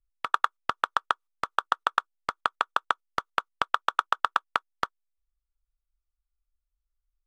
My homemade version of the iPhone texting sound. I couldn't find a clean one so I just made one! Plus, it's technically clear from Apple this way ;)
I used Reason's NNXT sampler and plugged in a soft snare sidestick sample, tweaked the resonant bandpass frequency to give it that clacky tone, added a transient shaper to tame the click and bring out the body a bit, then slapped on a limiter.